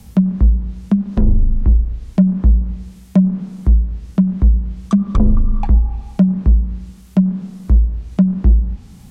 Escaping the Bamboo Cage
It's hot. It's humid. It's dark.
You got to stick to the plan and make the escape. You're in the heart of the jungle and you just might be jumping out of the frying pan and into the fire. Tensions are high and your adrenaline is pumping, it's "do or die" time.
Recorded with the Yamaha YPG-525 and Audacity. Used a few Tom Drums, a Taiko Drum and some Woodblocks.
Thank you.
adrenaline, escape, escaping, escaping-quietly, heart-racing, jungle, struggle, suspense, suspenseful, tensed, tension, war-movie